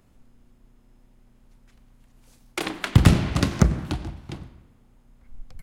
Two chairs thrown, fall down and bounce around on the ground.